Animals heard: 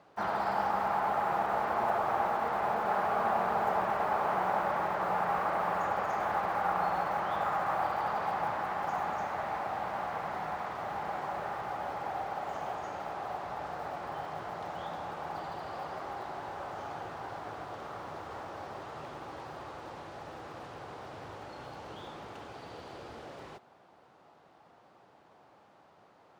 Eastern Towhee, unidentified bird